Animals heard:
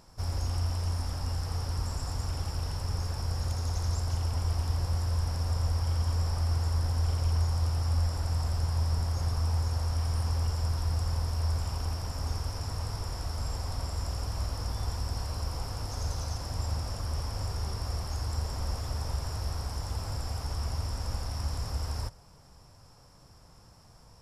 Black-capped Chickadee